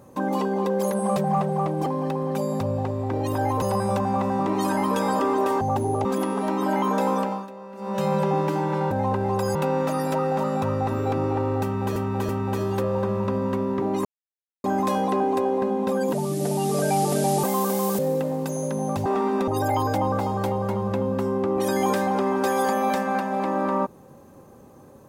Very far east sounding synth made in ableton.